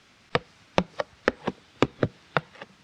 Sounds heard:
walk and footsteps